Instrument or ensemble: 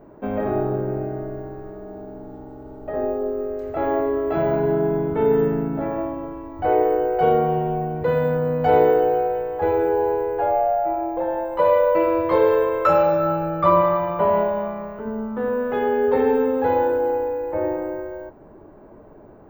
solo piano